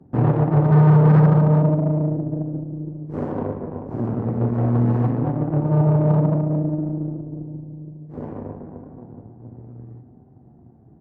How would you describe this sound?
reverberated and distorted double shot sub-bassI needed aggressive sounds, so I have experienced various types of distortion on sounds like basses, fx and drones. Just distorsions and screaming feedbacks, filter and reverbs in some cases.
dark, illbient, rumble, ambient, bass, soundtrack, electro, atmosphere, scream, score, soob, sub, feedback, deep, low, backline, powerful, horror, ambience, distorsion, punch, tense, suspence, drone, film, pad, creepy, backgroung